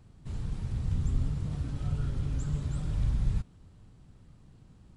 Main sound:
bird chirp